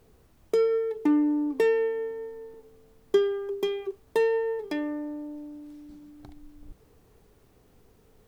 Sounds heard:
plucked string instrument, musical instrument, music